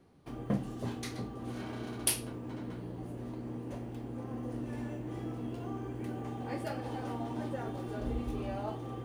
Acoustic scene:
cafe